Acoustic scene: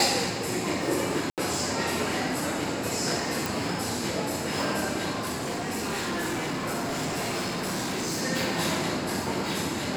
restaurant